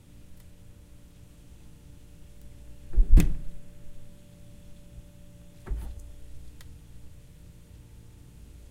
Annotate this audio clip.
Mini-Fridge Open and Close
Koontz, Field-Recording, University, Elaine, Park, Point